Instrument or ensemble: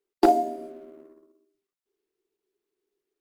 kalimba